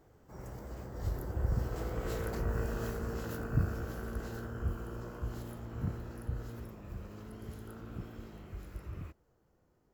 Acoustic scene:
residential area